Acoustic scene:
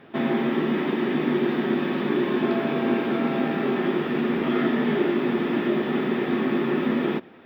subway